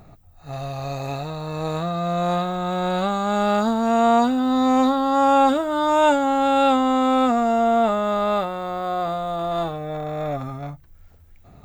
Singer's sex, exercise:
male, scales